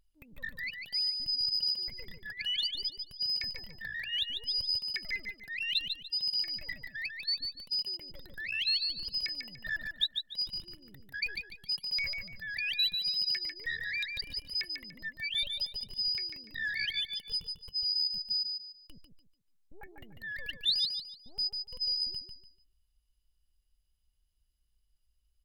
Glitched Oscillations 6
Various high pitched oscillation sounds and glitches for sampling.
Made with Clavia Nord Modular.
[original filename] 2010 - Bodies.
electronic, electricity, digital, robot